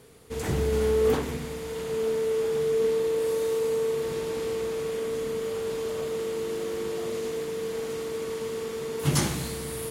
the sound of working injection molding machine - rear
sound working injection molding machine
injection, working, machine, molding, sound